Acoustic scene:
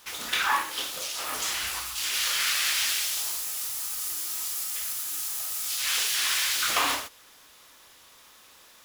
restroom